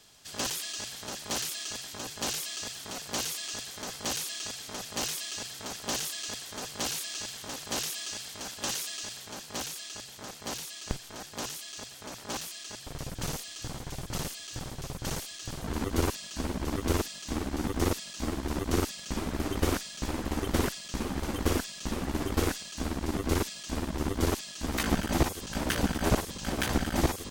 one shot acid loop
Loop, Techno, Acid, shot